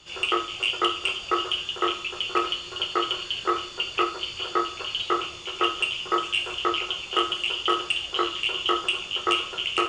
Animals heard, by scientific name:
Boana faber, Elachistocleis bicolor, Sphaenorhynchus surdus